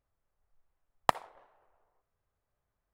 The sound of a glock21 being fired
field-test, Glock21, gunshot